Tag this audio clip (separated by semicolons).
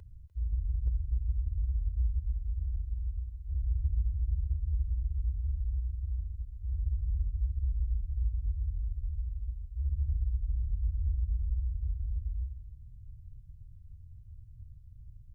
anxious; bass; breathe; creepy; drama; ghost; haunted; horror; phantom; scary; sinister; spooky; stress; tension; terrifying; terror; thrill